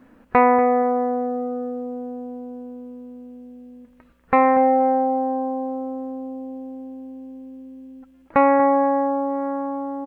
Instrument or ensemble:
electric guitar